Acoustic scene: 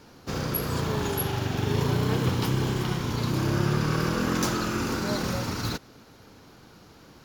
residential area